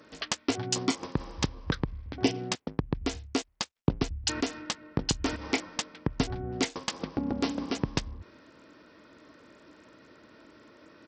TechOddLoop5 LC 110bpm
Odd Techno Loop
loop, odd, techno